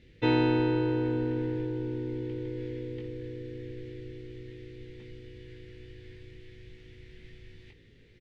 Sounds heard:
acoustic guitar, guitar, plucked string instrument, musical instrument, music